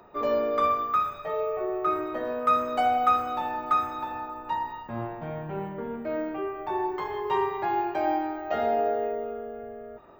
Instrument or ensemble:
solo piano